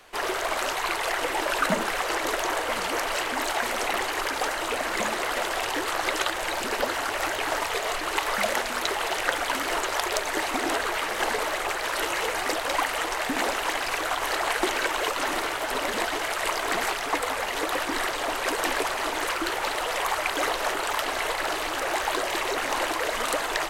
winter river night
recorded in stereo on a Zoom 5, December 2021, at night after the nearby highway was quiet, the Tsolum River, north of Courtenay BC 06:22
flow, flowing, river, water